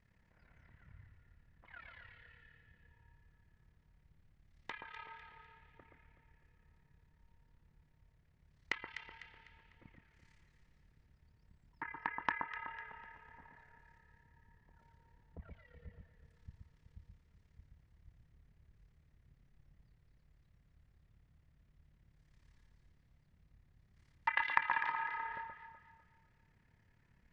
Pipe Echoes
Various claps, hits, sticks and stones recorded into the end of a 150m length of heavy plastic pipe that was ready to be laid down on my local beach. Recorded using a Zoom H2 - compiled an edited to remove additional noise. Could be useful for sound-effects or convolution reverb.
plastic, pipe, phase